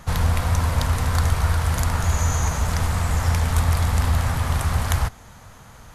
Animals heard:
Blue-winged Warbler